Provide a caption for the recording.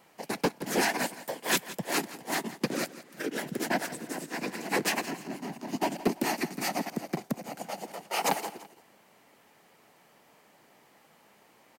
Handwriting, Speedball C2 calligraphy nib on ordinary copy paper. Recorded from a close distance, filtered at 200Hz to remove excess bass. Recorded by Mathias Rossignol.